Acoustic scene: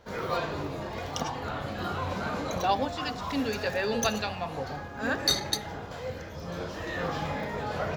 restaurant